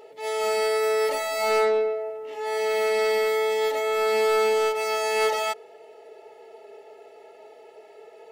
Violin Tuning
For Me, it's very easy to tune my violin correctly by using the fine tuners, but if it's VERY out of tune, then I use the tuning pegs and try NOT to break my violin. However, this demo of me tuning my violin is actually used for the fine tuners. Then I added some Church Hall Reverb in Audacity, to make it sound like I'm getting ready for a concert.